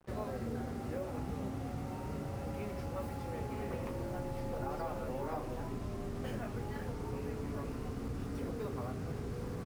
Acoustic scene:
subway